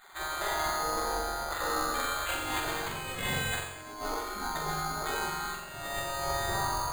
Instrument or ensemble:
solo piano